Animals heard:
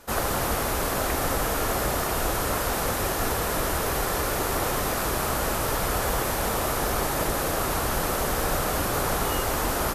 Hermit Thrush